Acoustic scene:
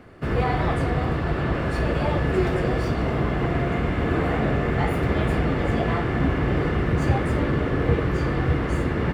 subway